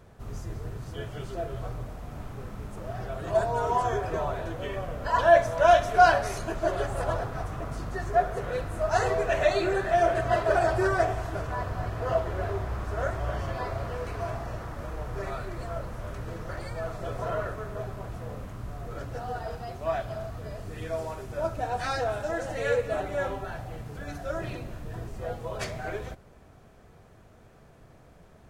Extended teenage or older voices, party, Canadian, distant (2011). Sony M10.